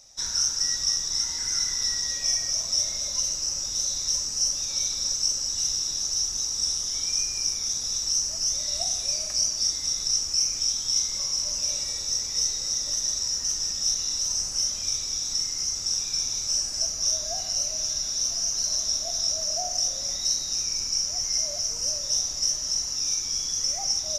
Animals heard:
Black-faced Antthrush, Dusky-capped Flycatcher, Fasciated Antshrike, Hauxwell's Thrush, Lemon-throated Barbet, Piratic Flycatcher, Thrush-like Wren